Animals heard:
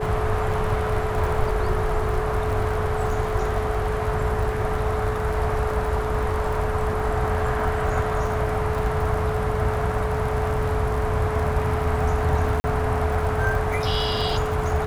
Red-winged Blackbird